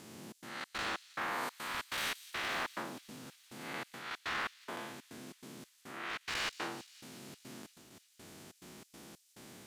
Paper Flap
Waving a piece of paper around.
newspaper, paper, book, flap, page, flip, magazine, turn